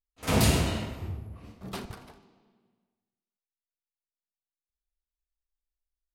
Metal - Air/Ventilation shaft kicked open
I've created this sound for my project by layering a lot of sounds together, since I couldn't find it here.
ventilation, lid, cover, metal, air